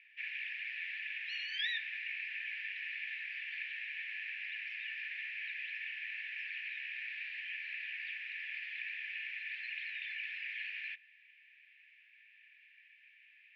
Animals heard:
Eurasian Skylark, Hawaii Amakihi